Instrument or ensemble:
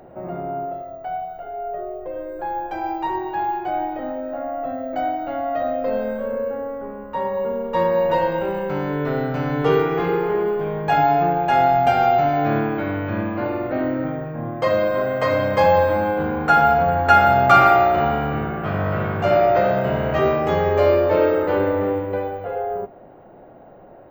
solo piano